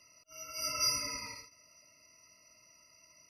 Sounds like a teleportation device powering down maybe?